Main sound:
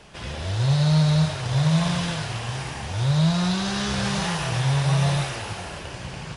chainsaw